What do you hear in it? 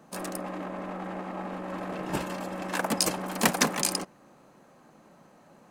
A refrigerator running out of ice while filling a glass cup.